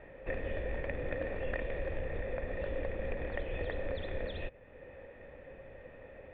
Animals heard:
Ovenbird, Red-eyed Vireo